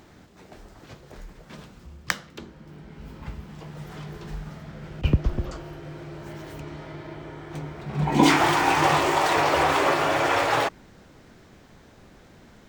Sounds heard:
light switch, toilet flushing